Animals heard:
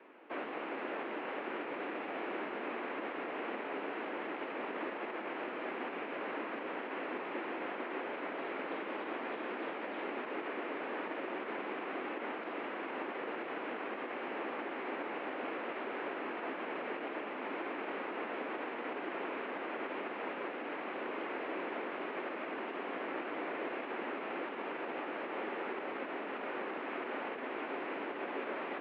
Ovenbird